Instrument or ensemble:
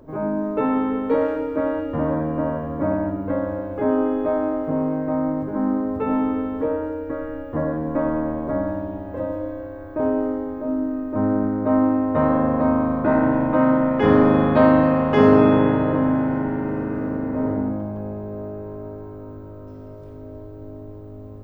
solo piano